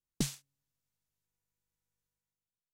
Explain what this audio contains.
various hits 1 019
Snares from a Jomox Xbase09 recorded with a Millenia STT1
909, drum, jomox, snare, xbase09